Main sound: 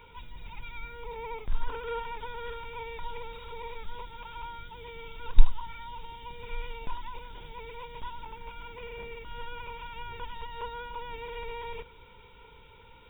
mosquito